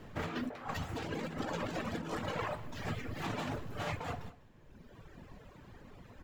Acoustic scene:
restroom